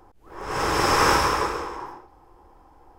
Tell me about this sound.
Air Wind Whiff Blow
A short blow effect for transitions/whoosh effects.
Recorded with Zoom H2. Edited with Audacity.